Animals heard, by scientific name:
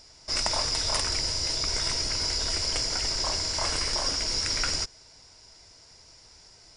Boana lundii, Dendropsophus cruzi